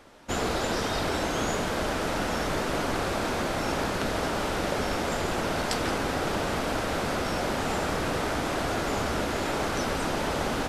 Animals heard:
Buff-throated Saltator, Cabanis's Wren